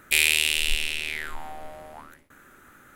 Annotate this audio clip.
jewharp recorded using MC-907 microphone
oneshot, jewharp